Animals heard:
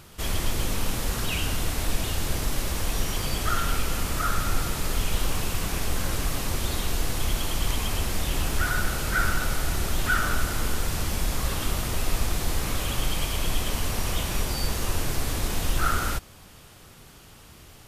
American Crow, American Robin, Black-throated Green Warbler, Red-eyed Vireo